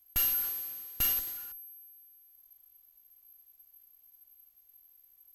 These are TR 505 one shots on a Bent 505, some are 1 bar Patterns and so forth! good for a Battery Kit.
a, beatz, bent, glitch, hammertone, higher, oneshot, than